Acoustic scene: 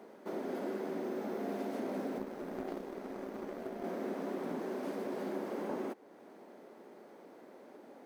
subway